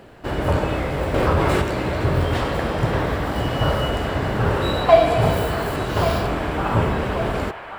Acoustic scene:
subway station